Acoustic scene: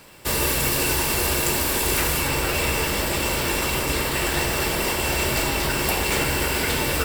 restroom